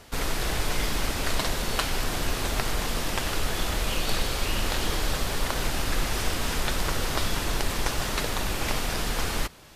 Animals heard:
Scarlet Tanager